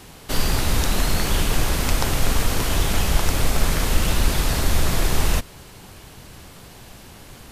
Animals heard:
Eastern Wood pewee, Red-eyed Vireo